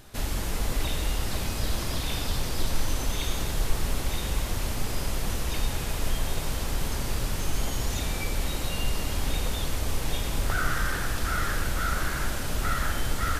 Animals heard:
American Crow, American Robin, Black-throated Green Warbler, Hermit Thrush, Ovenbird